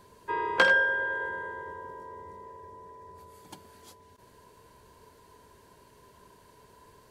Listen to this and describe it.
horror sound
A sound I created with a piano
ambience, creepy, demon, devil, drama, eerie, evil, fear, fearful, ghost, ghostly, gothic, Halloween, haunted, hell, horror, nightmare, paranormal, phantom, scary, sign, sinister, spooky, thriller